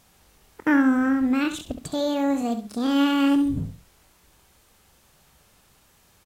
I made this sound to sound like a little picky kid eating dinner.